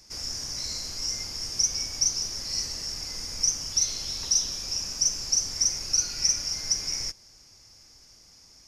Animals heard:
Dusky-capped Greenlet, Gray Antbird, Hauxwell's Thrush, White-throated Toucan